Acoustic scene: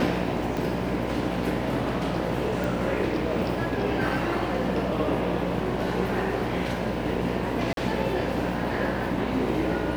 subway station